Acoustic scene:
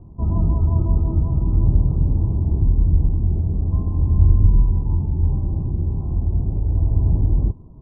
car